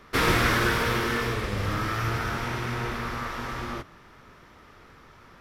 Paris Covid19 Sidestreet Accordion Kid Evening
Ambience recorded in a little street in the 20th in Paris during times of Covid19 confinement.
Very silent, with a kid playing accordion somewhere far in an appartment
n.b. this is a BINAURAL recording with my OKM soundman microphones placed inside my ears, so for headphone use only (for best results)
accordion, atmosphere, binaural, evening